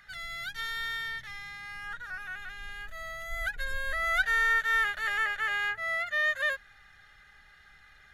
Recording of some traditional vietnamese Intruments
instrument, vietnam, strings, violin